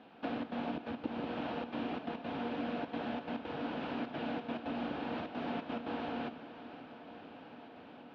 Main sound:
fan